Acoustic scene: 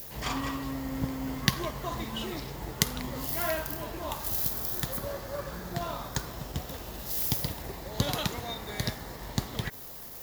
park